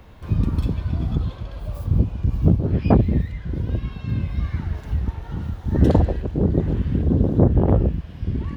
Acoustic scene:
residential area